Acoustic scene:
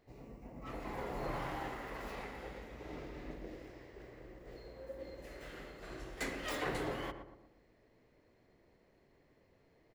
elevator